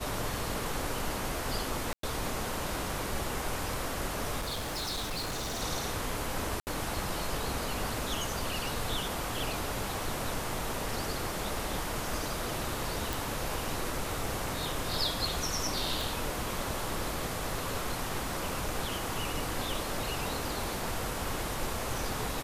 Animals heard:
Dusky Flycatcher, Fox Sparrow, Western Tanager